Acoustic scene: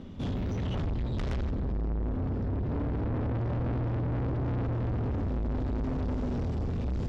bus